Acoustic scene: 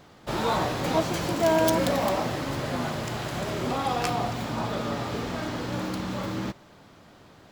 street